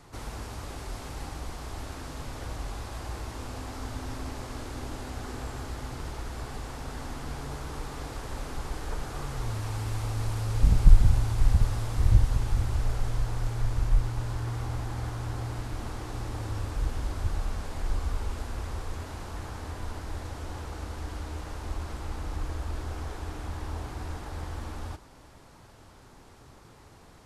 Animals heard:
unidentified bird